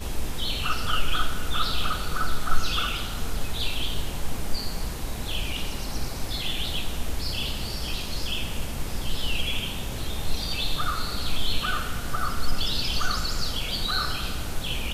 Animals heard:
American Crow, Black-throated Blue Warbler, Chimney Swift, Red-eyed Vireo